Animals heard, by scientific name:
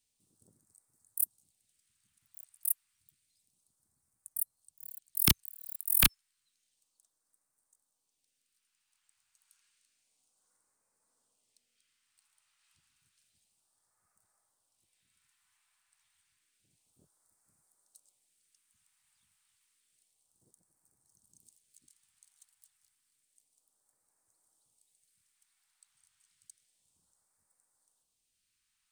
Eugaster guyoni